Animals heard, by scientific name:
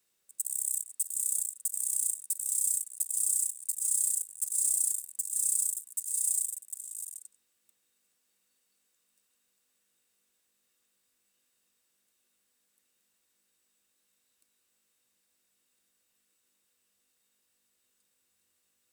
Chorthippus mollis